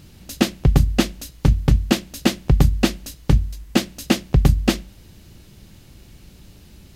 wonder break
my first of many break beat sample
drums, rave